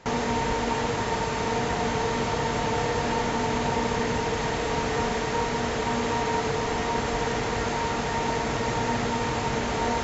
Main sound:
fan